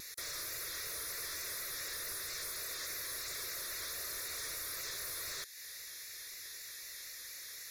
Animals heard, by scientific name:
Psaltoda harrisii